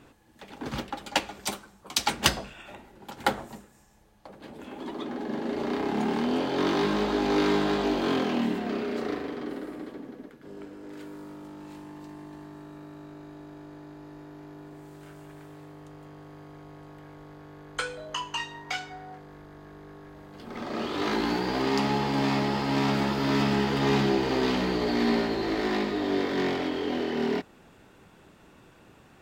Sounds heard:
coffee machine, phone ringing